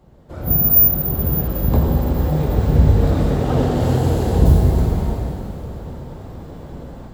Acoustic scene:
street